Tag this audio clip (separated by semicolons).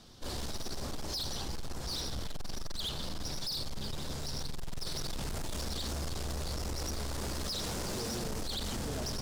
ambiance; ambient; bird; countryside; field-recording; forest; nature; village